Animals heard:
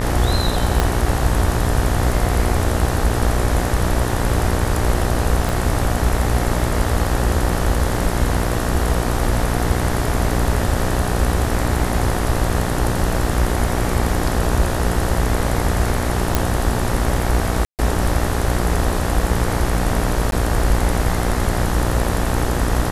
Eastern Wood-Pewee